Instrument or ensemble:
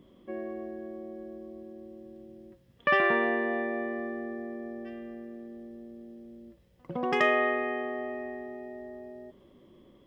electric guitar